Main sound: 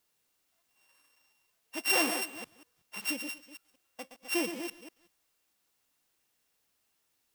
sneeze